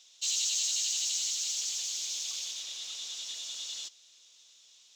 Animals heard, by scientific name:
Neotibicen tibicen